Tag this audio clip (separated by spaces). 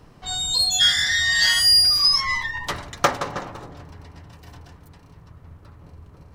closed closing door gate gates industrial iron key keys lock locked locking old rusty squeak squeaks steampunk